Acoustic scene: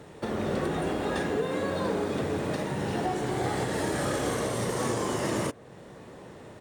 street